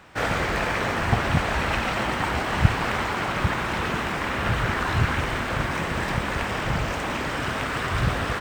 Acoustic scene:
park